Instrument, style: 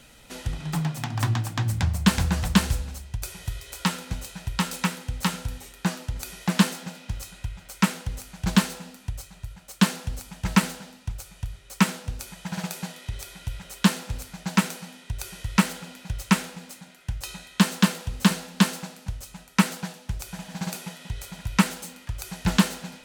drum kit, latin